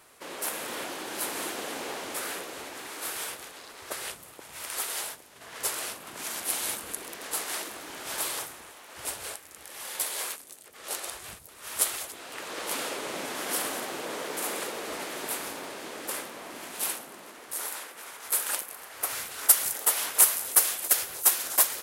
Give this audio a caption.
Beach, Pebble: Walk, Jog
Walking on a pebble beach, various pace speeds.
Stereo XY-coincident pair @ 44k1Hz.